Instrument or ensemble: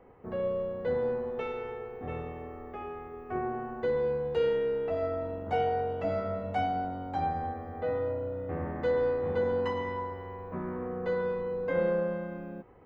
solo piano